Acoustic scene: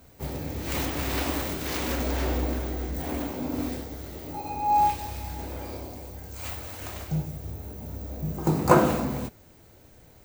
elevator